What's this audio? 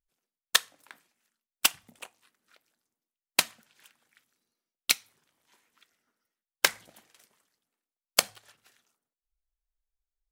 A series of slushy, splattery impacts made by punching watermelons. Great for fleshy, crunchy, disgusting moments!